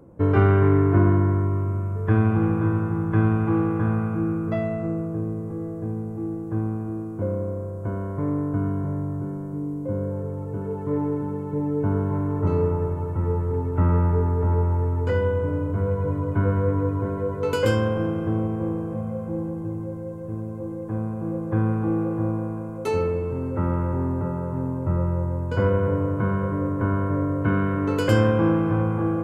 "Faded Expressions" music for your project
Faded Expressions is an ambient piece of music that I created - and you can use it for your projects. This has always been one of my favorites and I now give it off to you and the creative minds out there. Hope you can do something with it.
to credit, credit
Nicholas "The Octopus" Camarena.
Nicholas "The Octopus" Camarena
ambient, cinematic, dramatic, expressions, faded, free, music, piano, soundtrack, tragedy